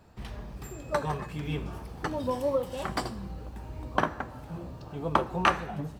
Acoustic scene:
restaurant